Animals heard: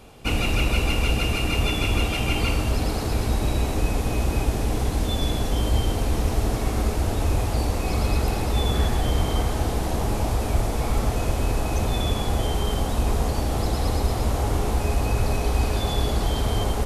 Black-capped Chickadee, Northern Flicker